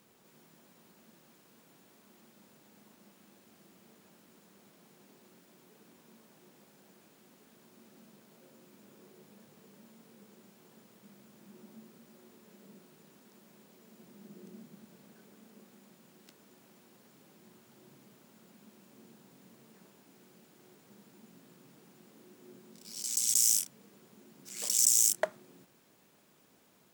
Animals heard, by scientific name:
Chorthippus eisentrauti